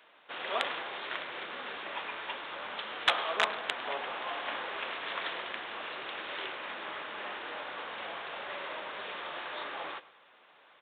SF CA Airport
Waiting in the lobby of San Francisco airport. Some announcements.